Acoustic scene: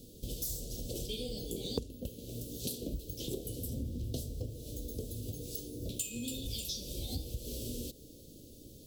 elevator